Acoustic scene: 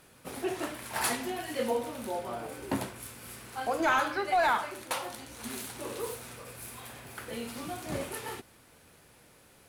crowded indoor